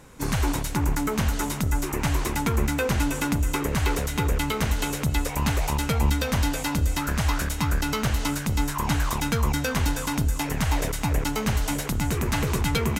An instrumental trancy loop.